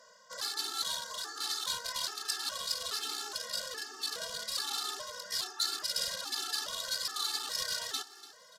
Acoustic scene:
crowded indoor